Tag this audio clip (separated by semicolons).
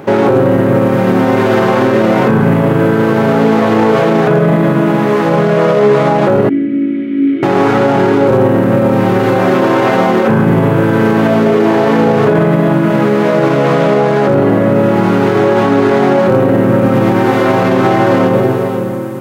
ambient; drone